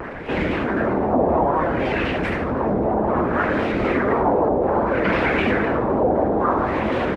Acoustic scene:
crowded indoor